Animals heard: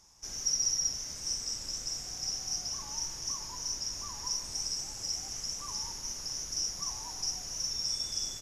Amazonian Grosbeak, Purple-throated Fruitcrow, Ruddy Pigeon